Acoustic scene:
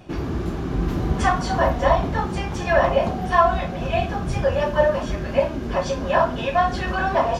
subway